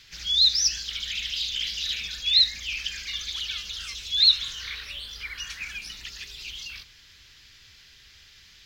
Linnunlaulu, lintuja lehdossa / Birdsong, birds singing lively in the grove in the summer, e.g. icterine warbler, garden warbler and grasshopper warbler
Linnut laulavat vilkkaasti lehdossa kesällä, mm. kultarinta, lehtokerttu ja pensassirkkalintu.
Paikka/Place: Suomi / Finland / Vihti, Jokikunta
Aika/Date: 06.06.2002